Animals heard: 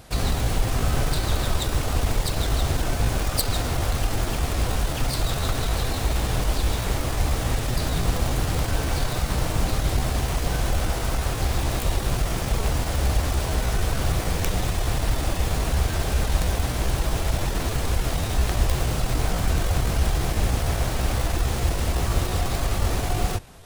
American Goldfinch